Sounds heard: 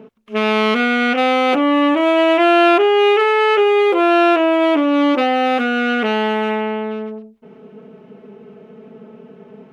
wind instrument and woodwind instrument, musical instrument, music